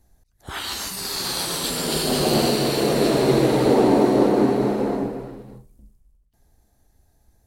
Balloon - Inflate 02
Fun with balloons :)
Recorded with a Beyerdynamic MC740 and a Zoom H6.